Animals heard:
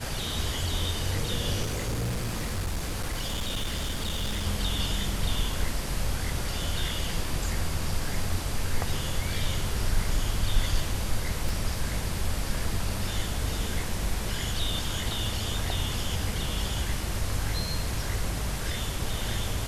Crimson-fronted Parakeet, Yellow-crowned Euphonia